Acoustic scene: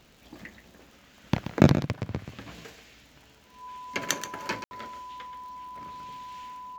kitchen